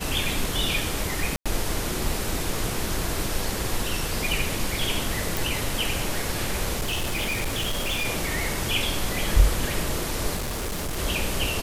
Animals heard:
Black-headed Grosbeak